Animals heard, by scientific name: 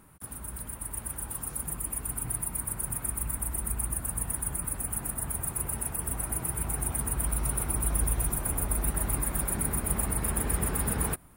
Tettigonia viridissima